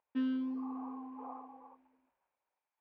a sanza (or kalimba) multisampled with tiny metallic pieces that produce buzzs